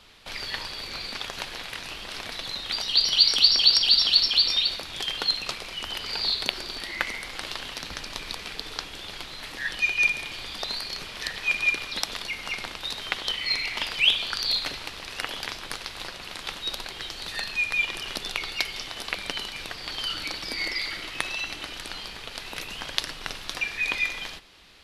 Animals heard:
Apapane, Hawaii Amakihi, Iiwi, Omao